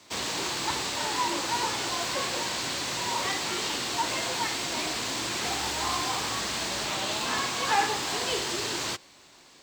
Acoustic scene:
park